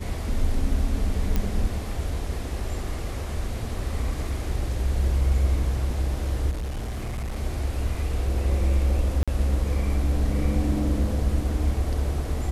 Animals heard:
Great Crested Flycatcher